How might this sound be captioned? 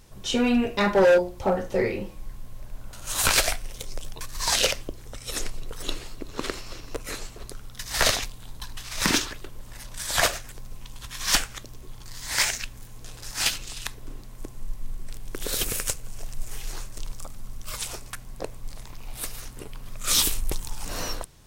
chewing apple
Chewing an apple.
chewing, apple, fruit, eat, bite, crunch, eating